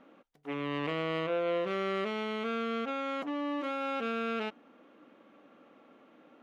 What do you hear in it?
Part of the Good-sounds dataset of monophonic instrumental sounds.
instrument::sax_tenor
note::D
good-sounds-id::6262
mode::harmonic minor